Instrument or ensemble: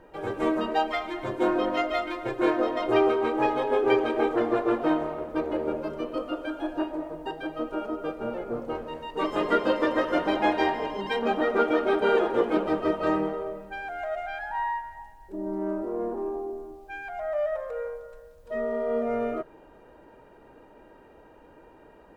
wind octet